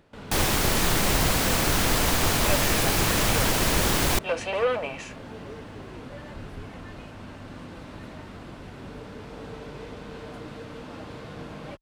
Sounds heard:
subway and metro and underground, rail transport, vehicle